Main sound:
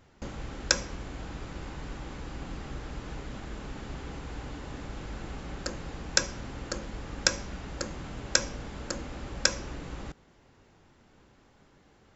valve